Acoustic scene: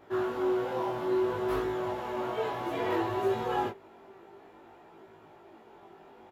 cafe